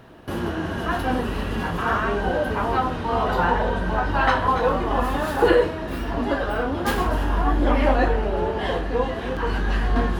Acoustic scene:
restaurant